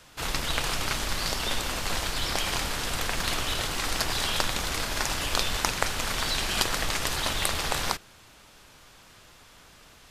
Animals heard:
Red-eyed Vireo